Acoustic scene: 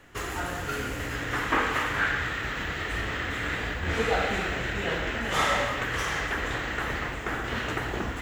restaurant